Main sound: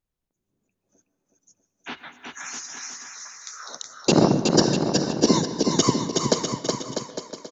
cough